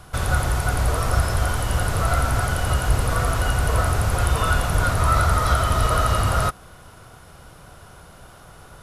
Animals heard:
Canada Goose